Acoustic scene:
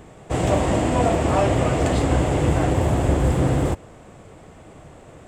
subway